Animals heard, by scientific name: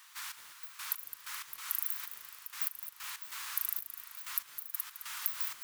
Ancistrura nigrovittata